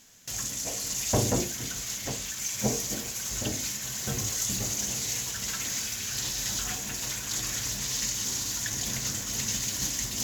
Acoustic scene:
kitchen